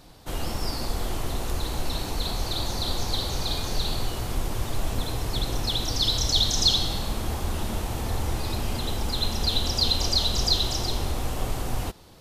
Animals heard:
Eastern Wood pewee, Ovenbird